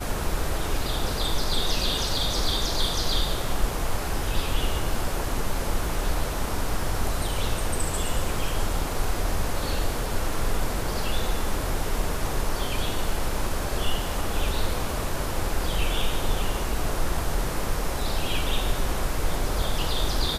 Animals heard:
Ovenbird, Red-eyed Vireo